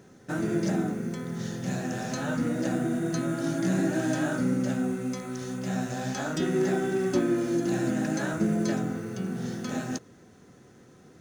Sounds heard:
acoustic guitar, guitar, plucked string instrument, musical instrument, music